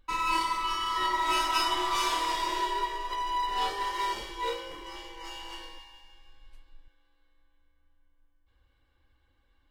Metal Chaos Dry
chaos, dry, metal